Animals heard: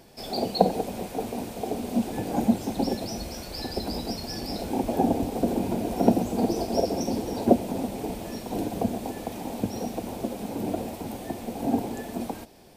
Brown Woodland-Warbler, Cinnamon-chested Bee-eater